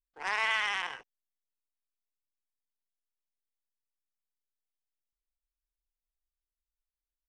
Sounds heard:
meow, cat, domestic animals and pets, animal